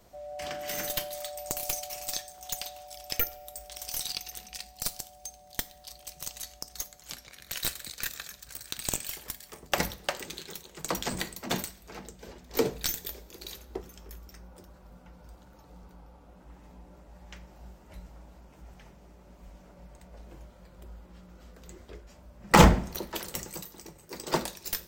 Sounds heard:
bell ringing, door open close, keychain